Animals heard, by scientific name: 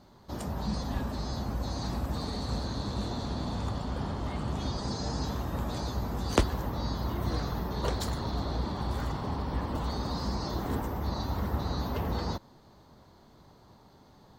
Hyalessa maculaticollis